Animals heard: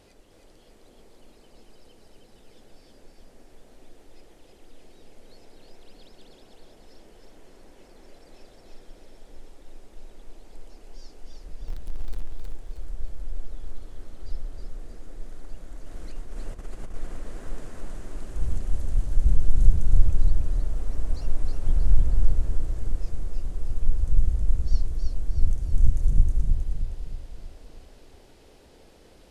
Eurasian Skylark, Hawaii Amakihi